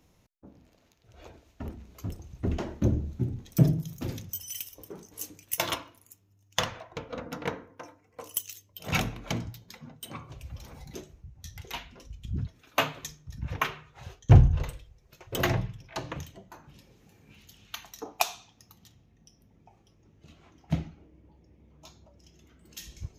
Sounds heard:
door open close, footsteps, keychain, light switch